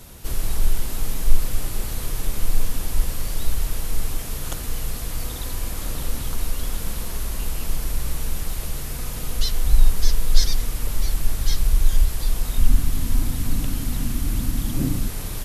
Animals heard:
Eurasian Skylark, Hawaii Amakihi, Warbling White-eye